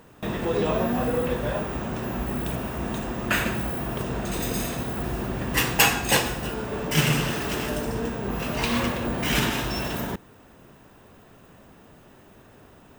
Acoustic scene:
cafe